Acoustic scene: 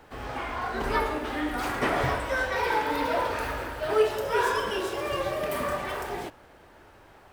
crowded indoor